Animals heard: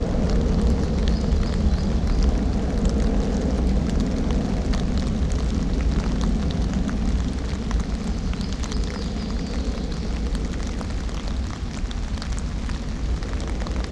American Goldfinch